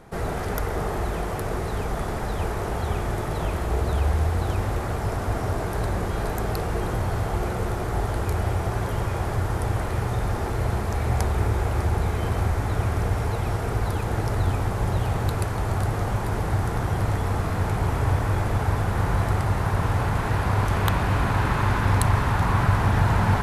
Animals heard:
Northern Cardinal